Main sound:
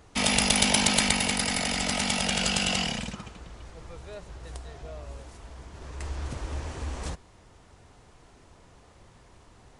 chainsaw